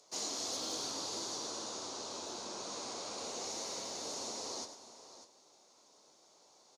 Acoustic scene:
street